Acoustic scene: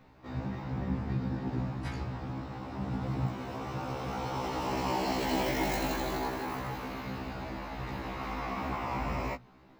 street